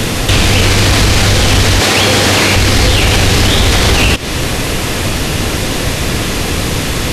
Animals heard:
Scarlet Tanager